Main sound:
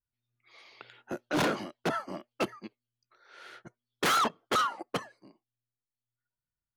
cough